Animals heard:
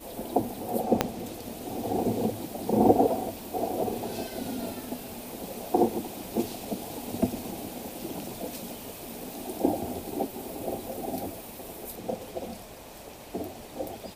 Hadada Ibis